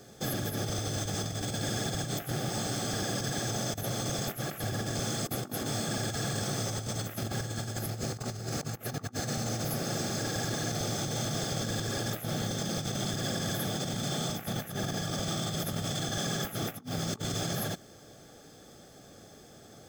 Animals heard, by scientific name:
Phyllomimus inversus